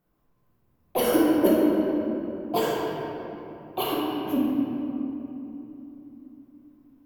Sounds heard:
cough, respiratory sounds